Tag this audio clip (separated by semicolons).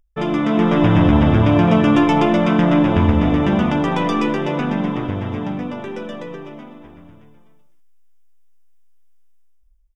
arpeggiator; ascending; bass; build-up; cinema; cinematic; climactic; climax; credits; crescendo; decelerating; descending; end; film; finale; happy; melancholic; movie; outro; repetition; reveal; sad; sequence; slow; sound; strings; synth; tension; trailer; transition